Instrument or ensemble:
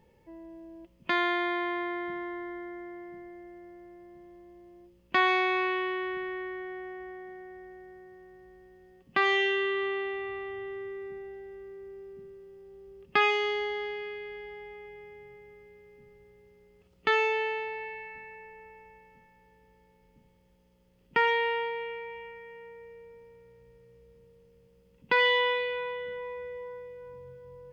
electric guitar